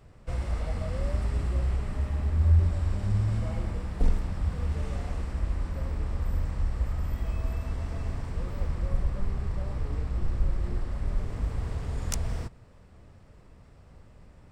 llegada coches
Ambience of the automobile area in an airport. Recorded with the Marantz PMD 661 MKII internal stereo mics.